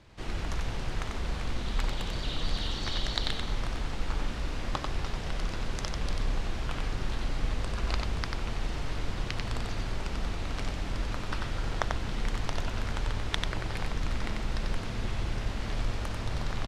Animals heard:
Black-throated Green Warbler, Ovenbird